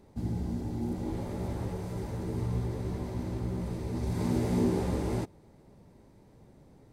san francisco's wave organ at low tide
ambience, field-recording, ocean, resonance, sea, tube, wave, waves